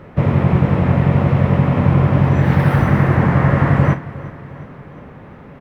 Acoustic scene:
street